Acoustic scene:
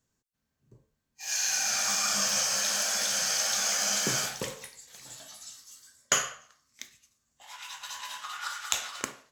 restroom